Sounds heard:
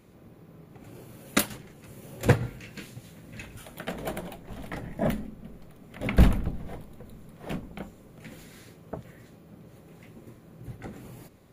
wardrobe drawer open close, window open close